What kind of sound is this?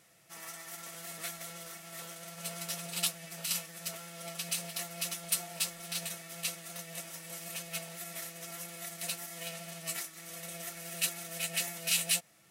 Some bumblebees catch in a glasbox and record the bumble sound inside with a (Panasonic) Ramsa S3 Microphone
BUMBLEBEE, BEES, BEE, FLY